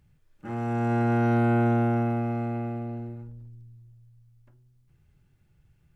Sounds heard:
bowed string instrument, musical instrument, music